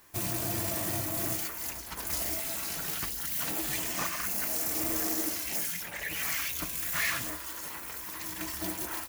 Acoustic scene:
kitchen